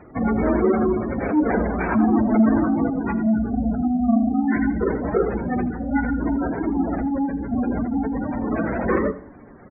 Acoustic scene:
crowded indoor